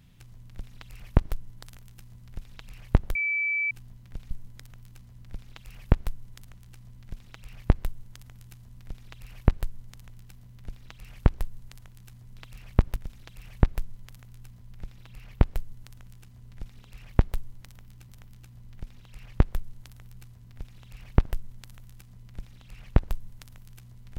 superlong staticRSWTNY
Snippets of digitized vinyl records recorded via USB. Those with IR in the names are or contain impulse response. Some may need editing or may not if you are experimenting. Some are looped some are not. All are taken from unofficial vintage vinyl at least as old as the early 1980's and beyond.
LP, vinyl, vintage, turntable, lofi, album, retro, crackle, surface-noise, noise, record